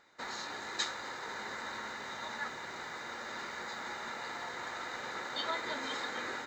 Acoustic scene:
bus